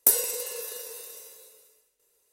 Rick DRUM CO
acoustic, drum, rick, stereo